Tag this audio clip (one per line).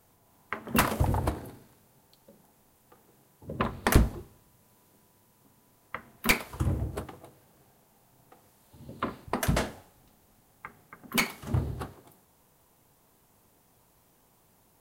close
door
fridge
open